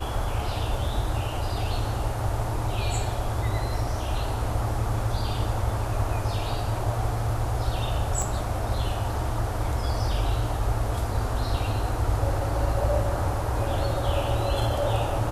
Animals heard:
Eastern Wood-Pewee, Red-eyed Vireo, Scarlet Tanager, unidentified bird